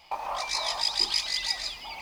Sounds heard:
bird, wild animals, animal